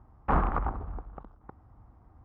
An edited, impactful sound of concrete or the "boulder crashing noise" made from playing with the now demolished bits of rebar, concrete and dangerous refuse near Glasgow, Maxwell Drive. This recording was fairly difficult to attain and required layering, use of EQ to cut out the motorway sound.
2021: Nothing is left of the buildings except the flats are now apartments. So this sample is a bit of history.